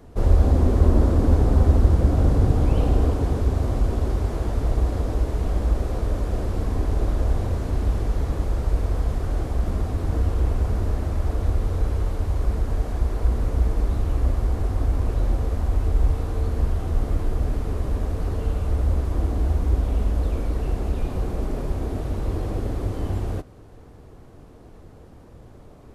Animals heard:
Great Crested Flycatcher